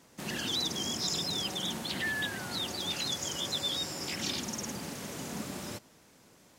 20110320 spring.marsh.atmosphere.01
very close early spring ambiance with insects, frog and varied bird calls. Some wind noise noise. Recorded at the Donana marshes, S Spain. Shure WL183, Fel BMA2 preamp, PCM M10 recorder